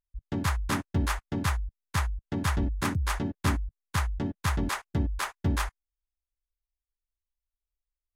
Clave Gahu otation
Ritmo polifónico
4 compases: ritmo principal de 4 pulsos + 3 modificaciones.
Sonido grave marca el pulso
Sonido agudo reproduce la clave Gahu rotation.
Sonido medio adicional.
Bass, Beat, Rhythm, Ritmo, Sincopia, Syncope, Techno